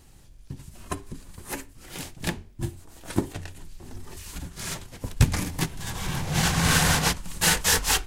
Sound of a opening cardboard box